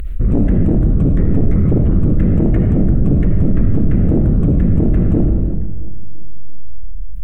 Bass seq P101
Bass-guitar processed sequence in C-key at 175-bpm
175-bpm, Bass, C-key, acid, bass-guitar, beat, guitar, key-C, loop, processed, sample, sequence